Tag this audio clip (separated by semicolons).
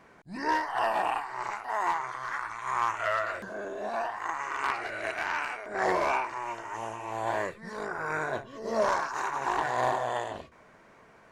alien; attack; bioshock; crazy; creepy; criminal; fear; horror; left4dead; monster; mutant; mutated; mutation; scary; sci-fi; screaming; terror; thrill; zombie